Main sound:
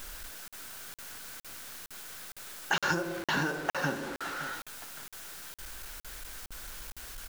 cough